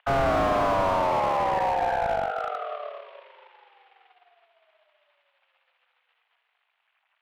An experiment to see how many sounds I could make from a monophonic snippet of human speech processed in Cool Edit. Some are mono and some are stereo, Some are organic sounding and some are synthetic in nature. Some are close to the original and some are far from it.
processed, voice, sound, falling